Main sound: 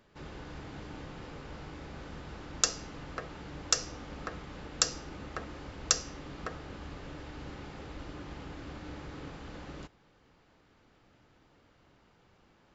valve